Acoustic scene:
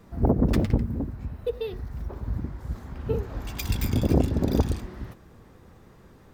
residential area